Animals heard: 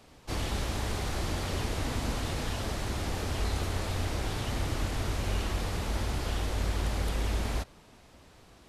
Red-eyed Vireo